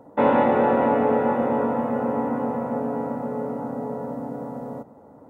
AutoHarp Chord Sweep All 01
Using my fingers, I did a sweep up the chromatic scale on this autoharp. Gives a classic creepy sound. Recorded with an Aphex 207D and a Neumann TLM 103.
All, AutoHarp, Chord, Chromatic, Classic, Creepy, Hit, Horror, Instrument, Musical, Notes, Scale, Scare, Scary, SFX, Strings, Suspense, Sweep, Up